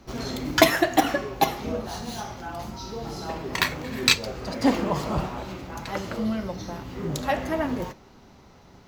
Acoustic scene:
restaurant